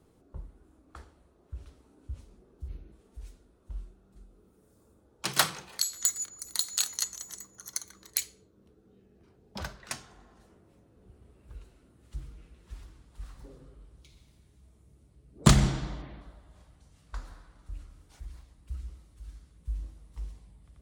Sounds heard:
door open close, footsteps, keychain